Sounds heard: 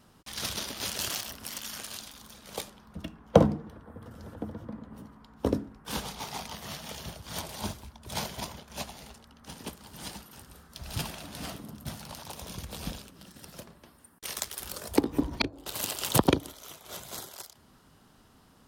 wardrobe drawer open close